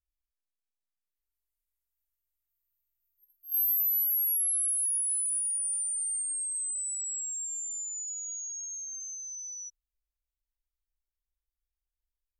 Noise Acute
Probably you could use to simulate the sound in the ear after a explosion or to put in the background to make a tension scene.
digital, horror, tension, effect, irritating, explosion, fx, thriller, noise, sci-fi